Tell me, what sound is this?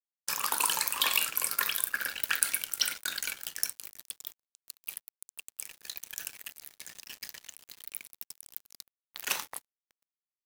20080103.wring.out
a soaked piece of clothing is squeezed